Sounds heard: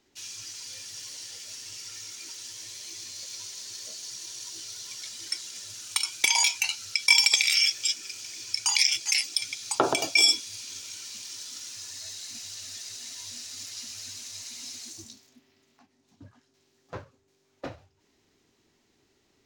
cutlery dishes, footsteps, running water